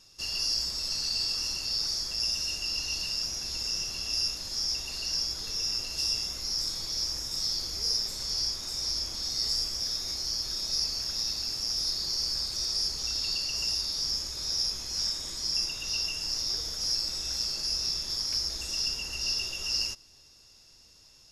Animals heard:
Amazonian Motmot